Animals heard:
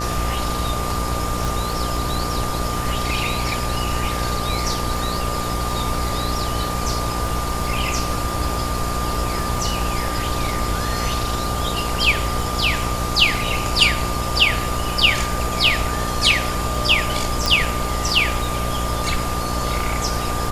Black-backed Puffback